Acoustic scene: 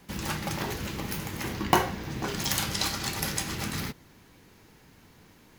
restroom